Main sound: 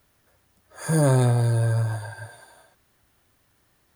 sigh